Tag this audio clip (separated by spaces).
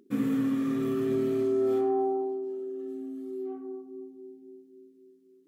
dark flickr noise reverb superball timpani unprocessed wind